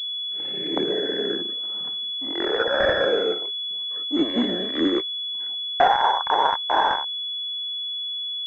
horrible gurgling monster
disturbing, creepy, beast